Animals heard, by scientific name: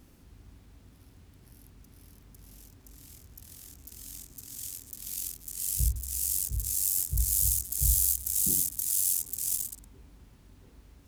Chorthippus mollis